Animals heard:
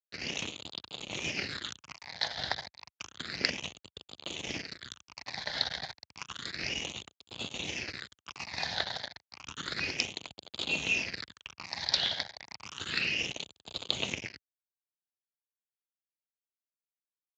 Iiwi, Omao, Red-billed Leiothrix